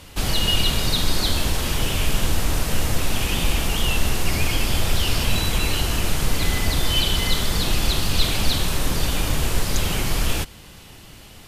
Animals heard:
Black-throated Green Warbler, Hermit Thrush, Ovenbird, Scarlet Tanager